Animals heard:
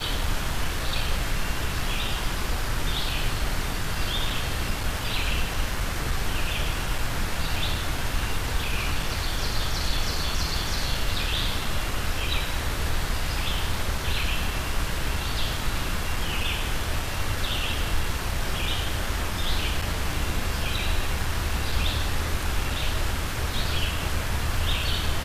Ovenbird, Red-eyed Vireo